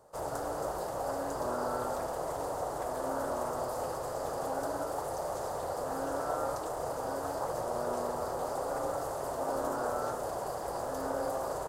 Frogs InHeavyRain
Recorded at night with Canon S5IS from our window during heavy rain. Bgy San Jose, Puerto Princesa, Palawan, Philippines.
puerto-princesa, frogs, palawan, frog, field-recording